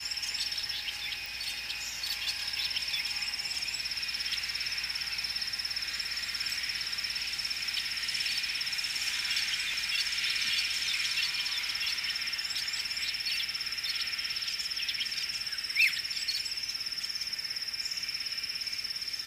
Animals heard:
African Black-headed Oriole